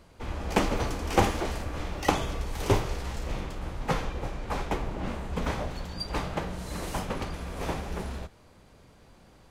# GO Train passing Union Station Tracks Clacking